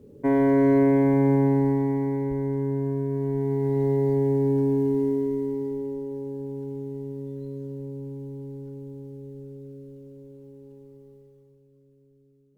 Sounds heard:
piano, keyboard (musical), musical instrument, music